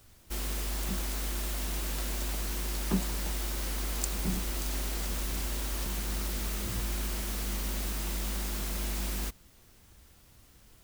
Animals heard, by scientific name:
Chorthippus dorsatus